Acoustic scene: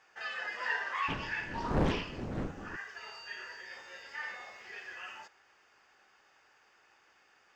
crowded indoor